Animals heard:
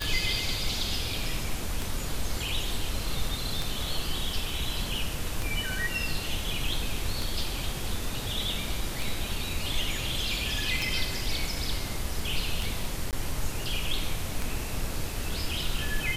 Blackburnian Warbler, Eastern Wood pewee, Ovenbird, Red-eyed Vireo, Rose-breasted Grosbeak, Veery, Wood Thrush